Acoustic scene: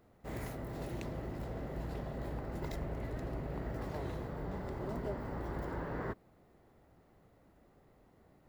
residential area